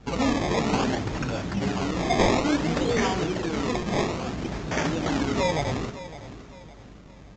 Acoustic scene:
restaurant